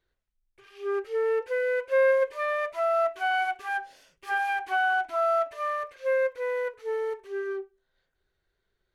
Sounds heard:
wind instrument and woodwind instrument, musical instrument, music